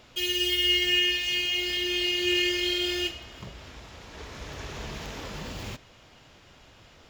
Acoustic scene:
street